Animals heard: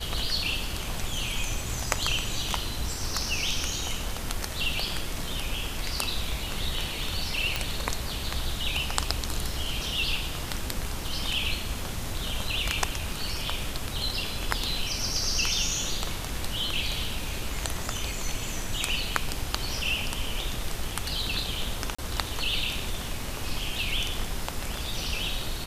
Black-and-white Warbler, Black-throated Blue Warbler, Pine Warbler, Red-eyed Vireo